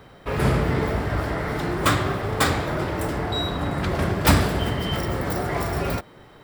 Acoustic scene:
subway station